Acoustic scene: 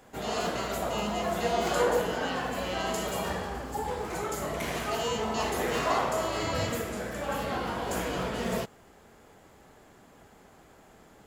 cafe